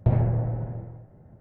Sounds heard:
drum, percussion, musical instrument, music